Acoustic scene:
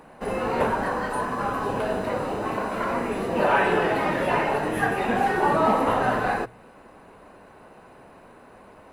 cafe